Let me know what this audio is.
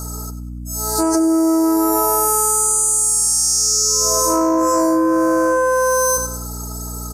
DivKid 4 Voice Ambient Reel - DRY ONLY
Created by DivKid for use in the Make Noise soundhack Morphagene.
There are Dry-Only, FX-Only, and Mix versions of this Reel in the pack.
Patch Walkthrough
The patch starts with the Qu-Bit Chance providing discrete random values (sample and hold) going into an Instruo Harmonaig. This takes the stepped random voltages and quantizing them to a given scale. I put in the notes C D Eb F G Ab Bb which is a C natural minor scale, the relative minor of Eb major (for anyone that's curious). However like most of my modular work I didn't actually tune the oscillators to anything specific. So treat the scale as a pattern of intervals not a set of specific notes. The quantized notes then form 4 voice chords giving us a root, third, fifth and seventh CV output that will be diatonic following the scale pattern, meaning the third will be major or minor, the seventh major, minor or dominant and the fifth natural or diminshed to suit the scale.